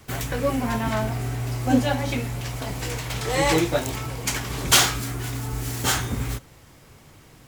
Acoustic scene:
cafe